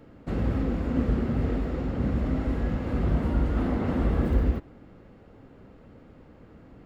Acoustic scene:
subway